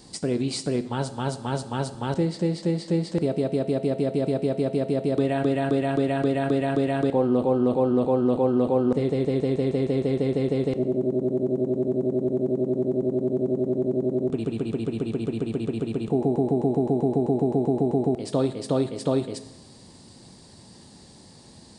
04-rapping.single
mix, syllable, male, spanish, experimental, voice, rapping, random, rhythm